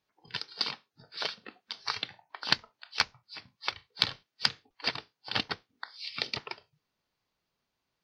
Some paper sounds.